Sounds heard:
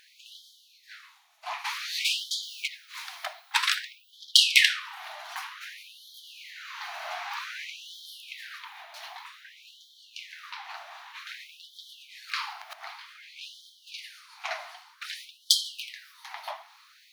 door open close, footsteps, light switch, phone ringing, window open close